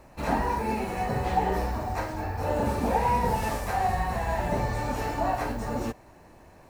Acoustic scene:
cafe